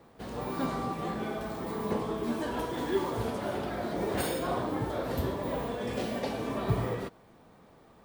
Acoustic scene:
cafe